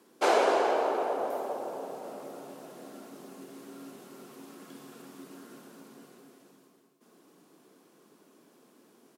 relaxing in the steam room, stumbled across greatness. recorded on iphone.